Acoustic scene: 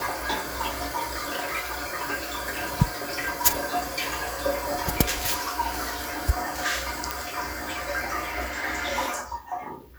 restroom